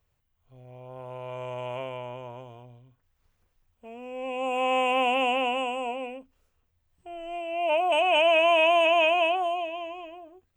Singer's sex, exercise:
male, long tones